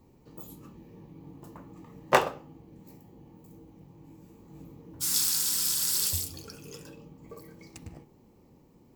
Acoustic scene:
restroom